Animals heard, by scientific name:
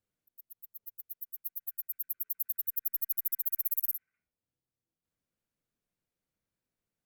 Platystolus martinezii